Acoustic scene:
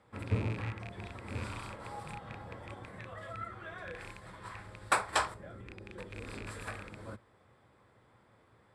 elevator